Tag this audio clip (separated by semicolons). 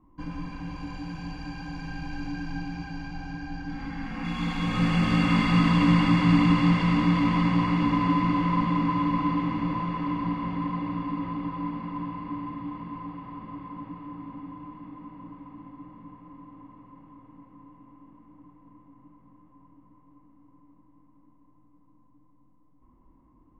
deep; soundscape; ambient; drone; space